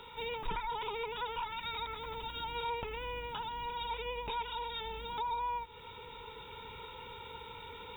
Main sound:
mosquito